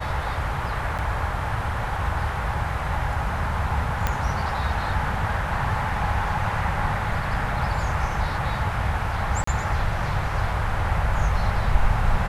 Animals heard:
Black-capped Chickadee, Ovenbird